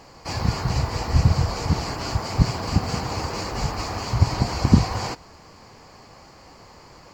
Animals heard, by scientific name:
Cicada orni